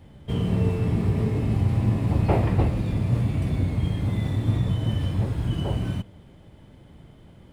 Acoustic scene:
subway